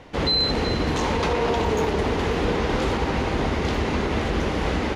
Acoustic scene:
subway station